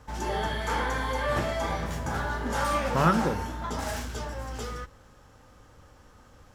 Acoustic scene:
cafe